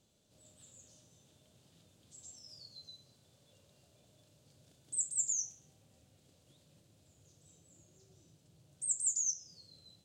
One little bird sings during a warm winter morning. Recorded near Aceña de la Borrega (Extremadura, Spain) using Audiotechnica BP4025 into Sound Devices Mixpre-3.